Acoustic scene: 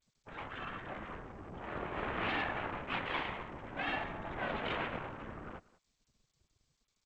residential area